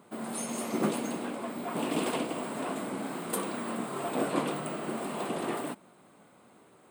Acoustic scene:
bus